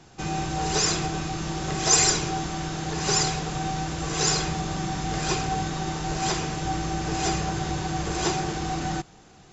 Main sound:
slide rail